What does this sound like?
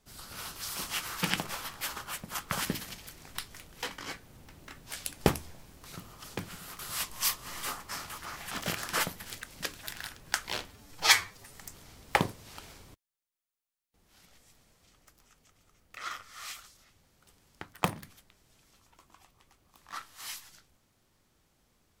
concrete 07d leathersandals onoff
Putting leather sandals on/off on concrete. Recorded with a ZOOM H2 in a basement of a house, normalized with Audacity.
footstep, step, footsteps, steps